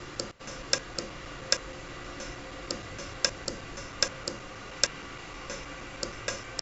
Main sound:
valve